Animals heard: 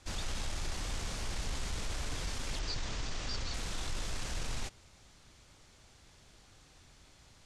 Hawaii Amakihi